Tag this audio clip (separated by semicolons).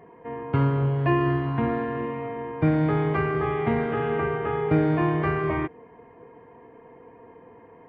ambience; japan; loop; music; Piano; song; string; summer